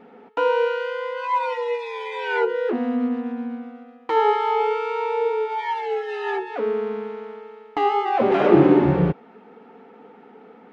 39 second mixup
One of a group of three short pieces using arbitrarily generated pitches of various synthesized resonant tones manipulated in real time (random synth glitch?). Then I take out the parts I don't like.